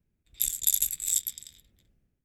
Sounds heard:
rattle